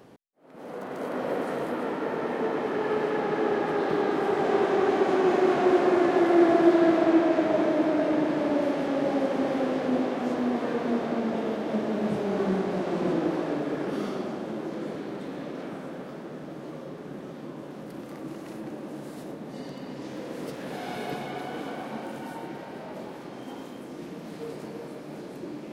St. Petersburg Metro November 2016. Metro stopping and leaving the station. People talking. Recorded with a Zoom H1.
ambience, metro, people